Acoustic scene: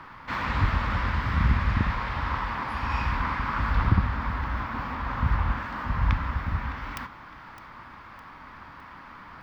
residential area